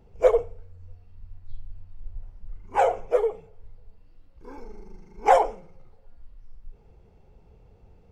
Cão latindo (forte)
Cachorro latindo (forte).
barking, cachorro, latido